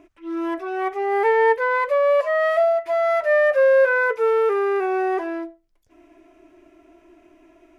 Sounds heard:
wind instrument and woodwind instrument, musical instrument, music